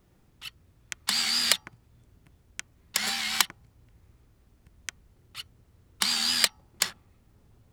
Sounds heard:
camera, mechanisms